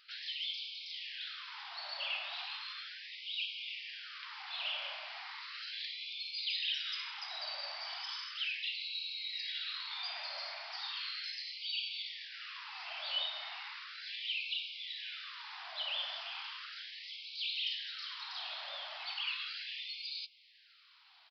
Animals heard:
Eastern Wood pewee, Ovenbird, Red-eyed Vireo, Winter Wren